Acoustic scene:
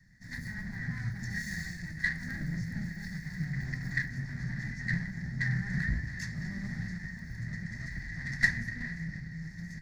crowded indoor